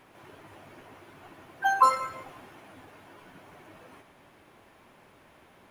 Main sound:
cough